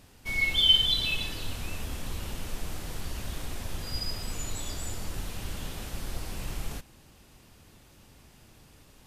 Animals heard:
Hermit Thrush, Ovenbird, Red-eyed Vireo